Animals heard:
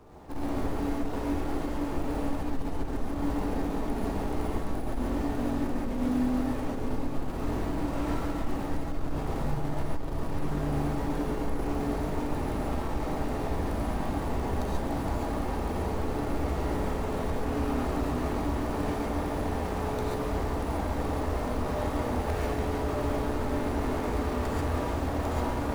Canada Goose, Northern Cardinal